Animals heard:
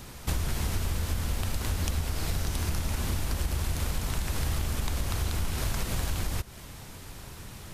Black-throated Blue Warbler